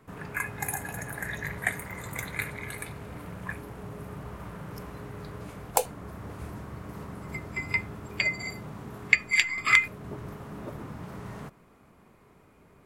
coffee serve01
Coffee is served from a coffee pot into a cup, then the cup is placed on a saucer.
Recorded with a Zoom H4n portable recorder. Edited a bit in Audacity to raise the level of the coffee pouring sound and lower the level of the saucer impact sound.
coffee, cup, kitchen, mug, pouring, saucer, serve, serving